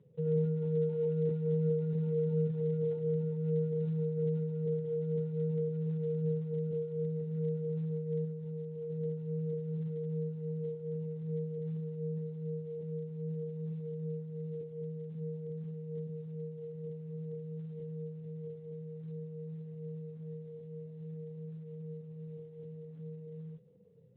Tibetan singing bowl
bowl, singing, Tibetan, Tibetan-singing-bowl